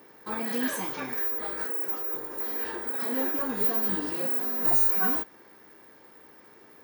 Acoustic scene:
bus